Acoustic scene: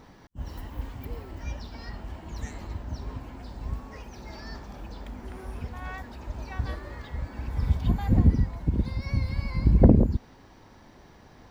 park